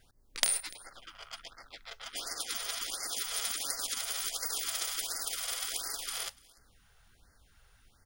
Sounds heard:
coin (dropping), domestic sounds and home sounds